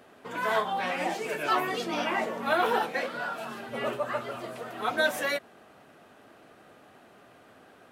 Recorded in the Field Office, a noisy Texas dive bar, full of beer drinkers and loud friends.
crowd, dive-bar, field-office, party